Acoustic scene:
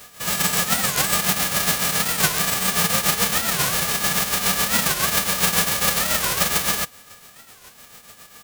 subway station